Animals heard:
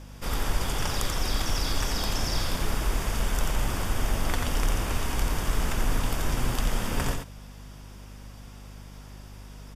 Ovenbird